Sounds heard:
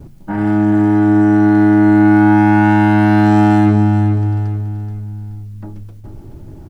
bowed string instrument, musical instrument, music